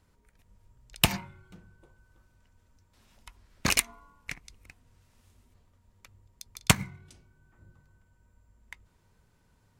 Nerf Tristrike Shot & Reload
Nerf Tristike Shot & Reloaded. Small little beast. It's probably our main workhorse at the office.
Toy, Rifle, Nerf-Gun, Rival, Nerf, Pistol, Plastic, Gun, Reload, Nerfgun, Fire, XShot, Shoot, Shot, Foam, X-Shot, Ball, Chaos, Blaster, Dart